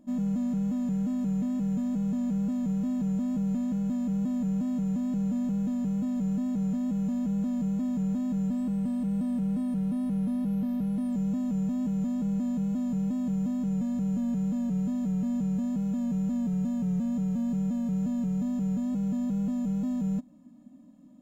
used originally as a hyperspace radio connection sound. can be used otherwise